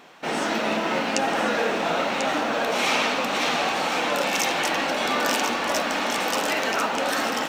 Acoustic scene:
cafe